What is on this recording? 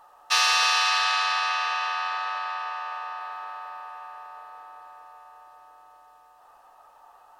Evolver cymbal 2
closed, dave, dsi, evolver, hihat, metallic, smith